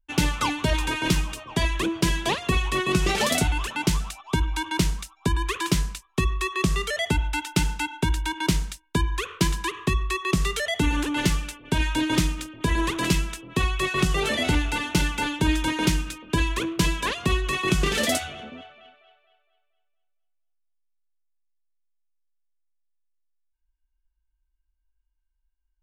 A minimal moombahton trance loop sample